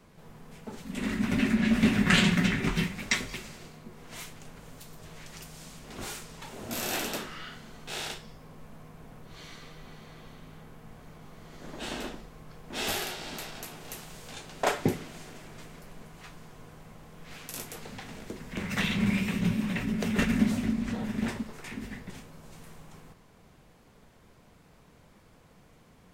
rolling office chair sitting standing up rolling again
Rolling office chair on tiles sitting in chair moving in chair squeeky chair rolling chair again.
furniture, Office, rolling, chair, squeeky, sitting